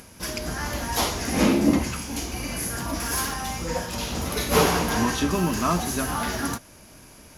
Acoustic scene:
restaurant